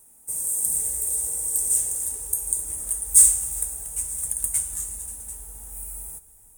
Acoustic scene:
elevator